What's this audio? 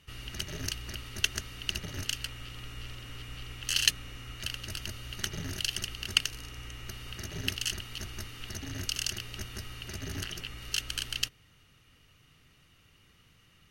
MTrk Internal Hard Drive Defrag Clicks Clanks 3 FSP4824
There are three of these files. I used the Microtrack to record them. I put the mic on an extension and stuffed it inside of an already noisy drive and ran a defrag. These files are samples of the different types of noise that I got. Basically it's a close perspective on a working/struggling hard drive.